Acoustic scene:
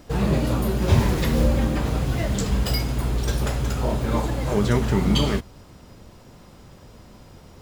restaurant